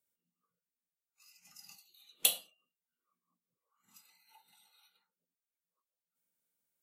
Created for a scene in which someone is browsing the selections on a rack at a clothing store -- the sound of clothes hangers sliding across a metal rod. First slow, then medium, then fast.